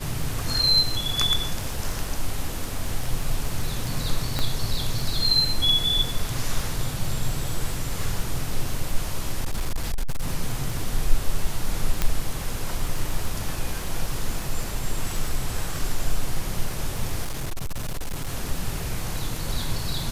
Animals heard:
Black-capped Chickadee, Golden-crowned Kinglet, Ovenbird